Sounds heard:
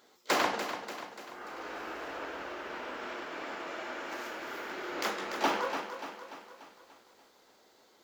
window open close